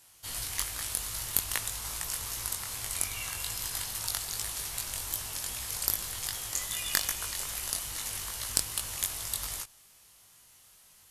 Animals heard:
Wood Thrush